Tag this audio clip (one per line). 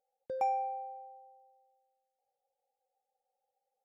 alert
chime
ring
ringtone